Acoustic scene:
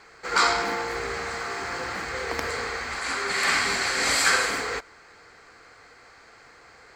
cafe